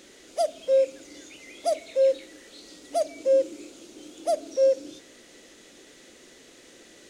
cuckoo close 2007 05 23
Very close common cuckoo (bird of the Year 2008 in Germany) on a may afternoon in a natural wetland reserve north of Cologne. I attracted him by reproducing its call blowing into my hands well hidden under a dense bush. Notice that the first part of the call sounds a bit hoarse when the bird is close. Vivanco EM35, preamp into Marantz PMD671. Low frequencies filtered.
nature, bird, forest, spring, field-recording